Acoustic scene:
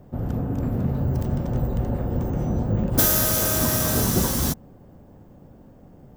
bus